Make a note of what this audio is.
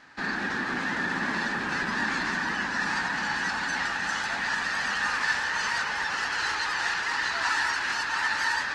geese launching 17feb2010
Recorded February 17th, 2010, just after sunset.